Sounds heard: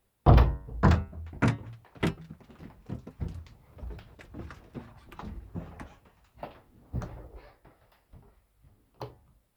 door open close, footsteps, light switch